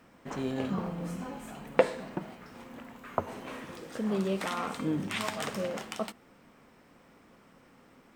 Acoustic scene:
crowded indoor